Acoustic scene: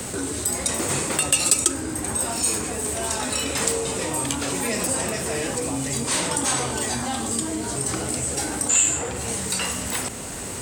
restaurant